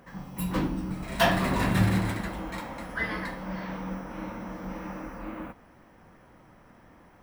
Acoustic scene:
elevator